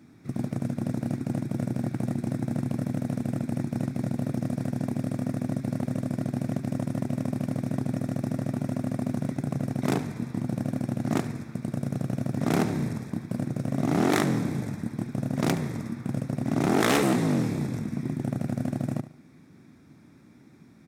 Ducati Monster 821 exhaust sound
Bike exhaust sample of Ducati's monster821 bike, Recorded using a Zoom R 16 and a Blue Encore 100 dynamic mic.